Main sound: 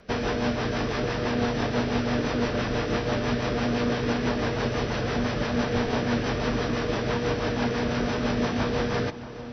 fan